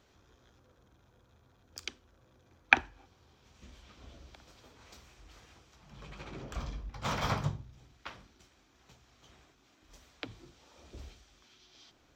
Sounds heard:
light switch, window open close